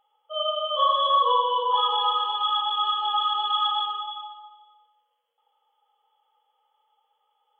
synthchorus AH D# C# B G#
Synthetic Chorus_AH_D#_C#_B_G# Stereo
synthetic, sequence, short, chorus, voices